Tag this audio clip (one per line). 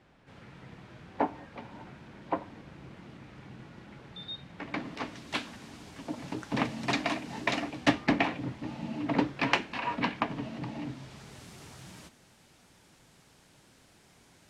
beeps
machine
electrical
mechanical
printer
electronic
click